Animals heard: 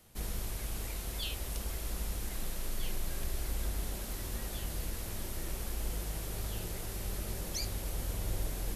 Hawaii Amakihi